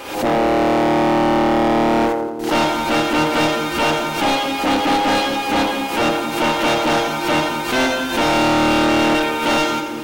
This was just a little test sound, recorded with a the t-bone from my keyboard.
It shall sound like:
The King appears!
Recorded with a the t-bone SC440 USB.
Editet with Audiacity.